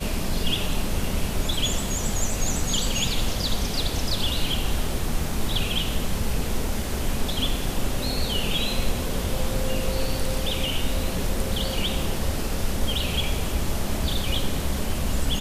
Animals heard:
Black-and-white Warbler, Eastern Wood pewee, Ovenbird, Red-eyed Vireo